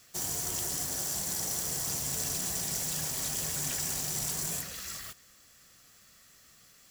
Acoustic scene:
kitchen